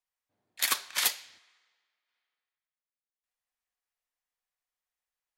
Rem870 Pump3
A Remington 870's pump being cycled.
FX, Gun, Shotgun, Shotgun-Pump